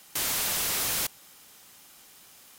Sweep Sough Swoosh Swish
It´s a little Swoosh created with Audacity. White swoosh. Like in TV-Shows. Maybe it can be used in horror-things.
fail, failure, horror, slender, sough, sweep, swish, swoosh, tv